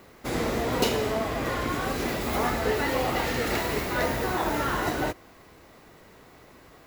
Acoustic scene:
restaurant